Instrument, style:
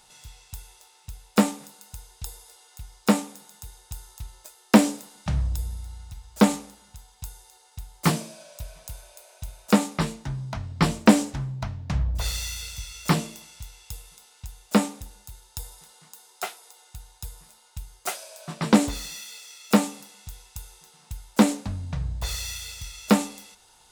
drum kit, blues